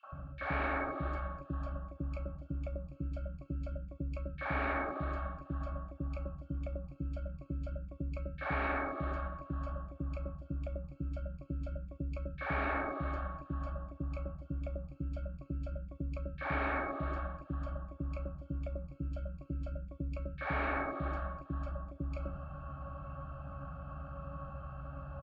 Game loops 001 only drums loop 120 bpm
120, bpm, drums, electronic, game, loop, loops, music, synth